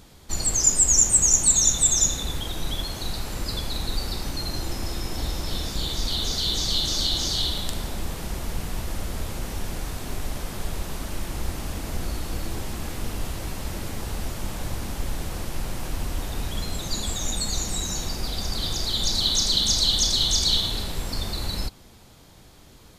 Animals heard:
Black-and-white Warbler, Black-throated Green Warbler, Ovenbird, Winter Wren